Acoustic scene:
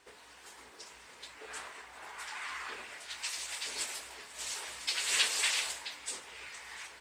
restroom